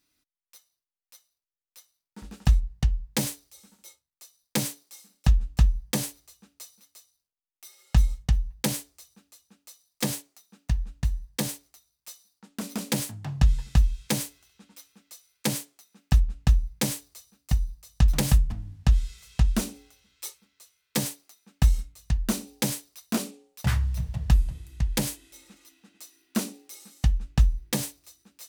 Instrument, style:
drum kit, rock